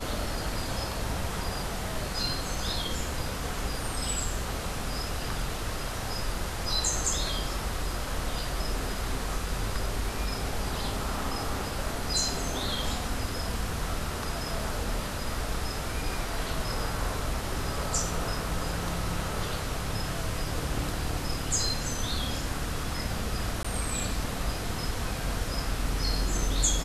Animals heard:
Buff-throated Saltator, Orange-billed Nightingale-Thrush